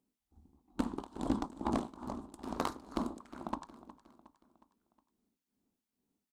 Falling Rock
A large rock wall falling down.
Stone, Rock, Falling